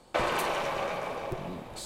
Pillar Drill Shutoff
Mechanical, Machinery, Buzz, medium, machine, motor, electric, Factory, high, engine, Industrial, Rev, low